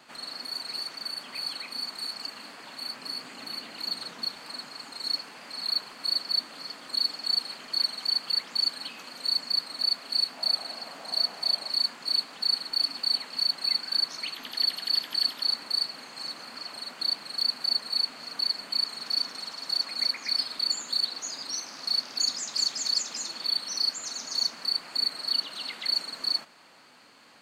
20160414 dusk.calm.26
Crickets, Nightingale, and noise of a stream in background. It's not dark yet, but it's getting there. Audiotechnica BP4025 inside blimp, Shure FP24 preamp, PCM-M10 recorder. Recorded near La Macera (Valencia de Alcantara, Caceres, Spain)Audiotechnica BP4025 inside blimp, Shure FP24 preamp, PCM-M10 recorder. Recorded near La Macera (Valencia de Alcantara, Caceres, Spain)